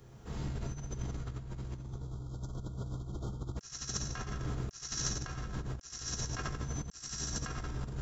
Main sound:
valve